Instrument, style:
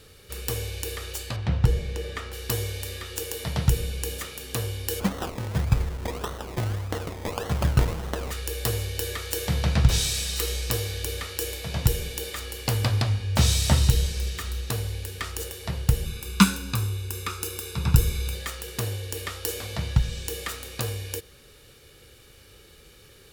drum kit, latin